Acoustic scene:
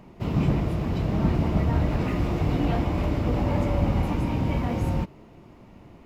subway